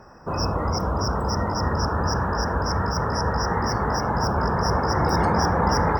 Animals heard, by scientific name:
Eumodicogryllus bordigalensis